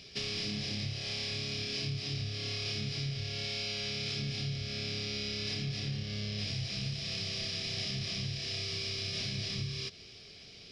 2 guitar goove loop 1
i think most of thease are 120 bpm not to sure
1, groove, guitar, hardcore, loops, rythem, rythum, thrash